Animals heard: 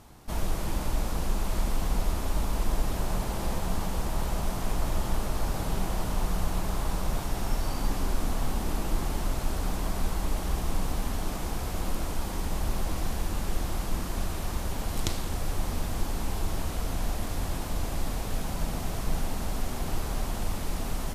Black-throated Green Warbler